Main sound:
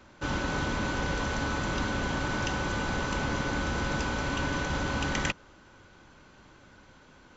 pump